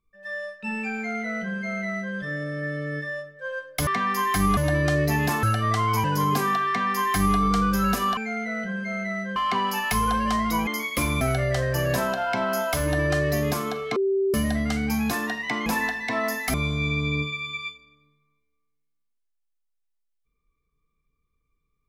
Medieval Life - Minstrels and Jugglers
This small file describes medieval minstrels and jugglers. I invented it for my knight tale and composed it in Musescore. I am happy if you like it!
percussion, history, musicians, guitar, bagpipe, Medieval, entertainment, Knight, minstrels, jugglers, tuba, clarinet, piccolo, Life, fairytale, middle-ages, instrumental